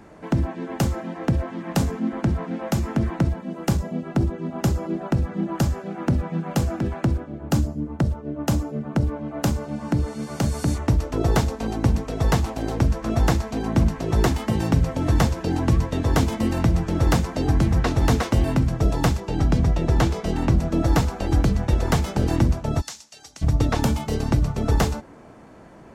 A music loop to be used in storydriven and reflective games with puzzle and philosophical elements.